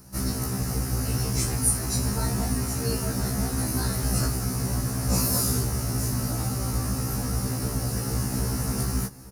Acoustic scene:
subway